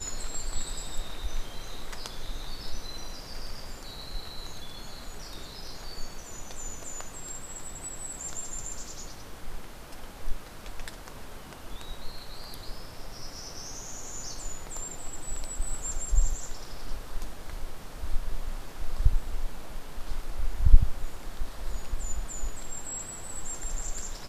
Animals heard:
Black-throated Blue Warbler, Golden-crowned Kinglet, Northern Parula, Winter Wren